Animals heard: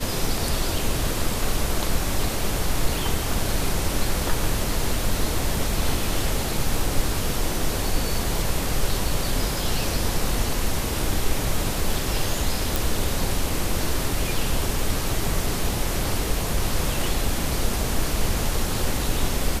Black-throated Green Warbler, Magnolia Warbler, Yellow-rumped Warbler